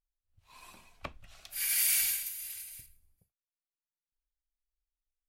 Bicycle Pump - Plastic - Medium Release 02
A bicycle pump recorded with a Zoom H6 and a Beyerdynamic MC740.
Gas, Valve, Pump